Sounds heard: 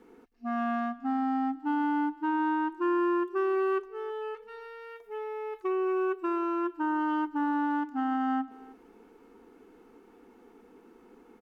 wind instrument and woodwind instrument, musical instrument, music